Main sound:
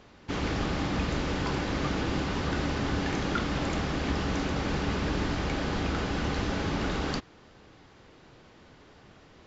pump